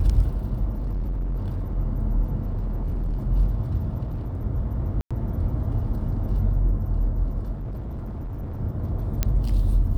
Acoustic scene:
car